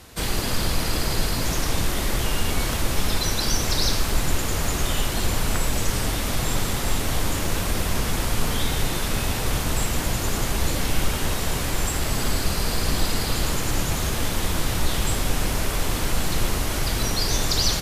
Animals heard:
Black-capped Chickadee, Golden-crowned Kinglet, Hermit Thrush, Magnolia Warbler, Pine Warbler, Red-breasted Nuthatch, Red-eyed Vireo